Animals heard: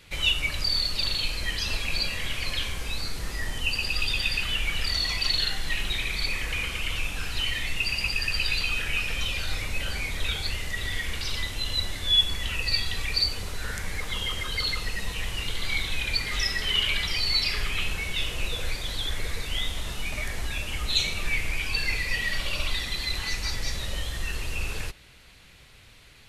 Apapane, Hawaii Amakihi, Red-billed Leiothrix